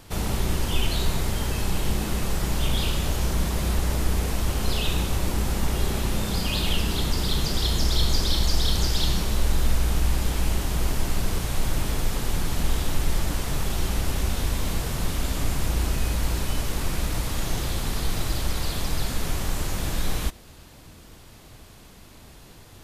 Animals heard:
Hermit Thrush, Ovenbird, Red-eyed Vireo